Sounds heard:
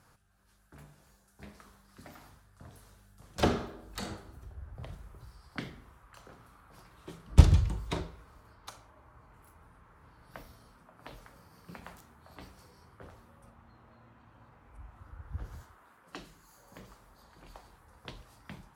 door open close, footsteps, light switch